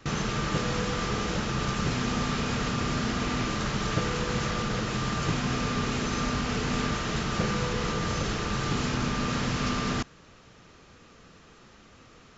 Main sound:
slide rail